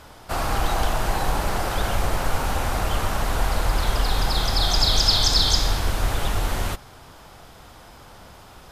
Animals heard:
Ovenbird, Red-eyed Vireo